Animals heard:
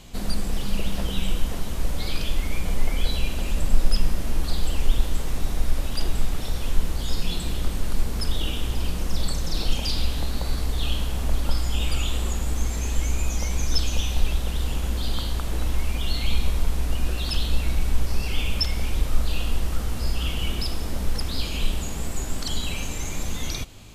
American Crow, American Robin, Black-and-white Warbler, Black-throated Blue Warbler, Eastern Wood pewee, Hairy Woodpecker, Ovenbird, Red-eyed Vireo, Tufted Titmouse